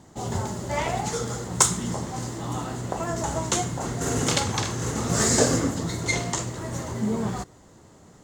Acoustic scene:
cafe